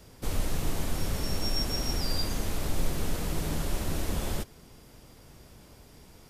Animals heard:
Black-throated Green Warbler